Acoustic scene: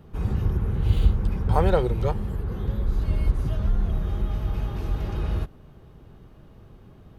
car